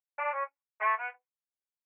Modern Roots Reggae 14 090 Bmin A Samples
090, 14, A, Bmin, Modern, Reggae, Roots, Samples